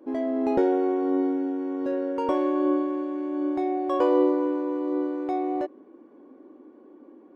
5 - jamiroquai fait du rock 2
Second version of my chiptune jamiroquai pathetic tribute (don't know if it's really a tribute, but I was thinking of their first album when I made that little shabby loop). All melodies are made with Synth1 vst.